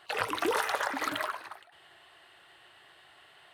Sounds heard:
stream, water